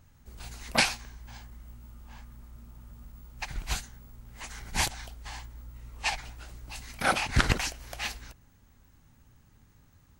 SonyECMDS70PWS shaggy
digital, microphone, electet, test, dog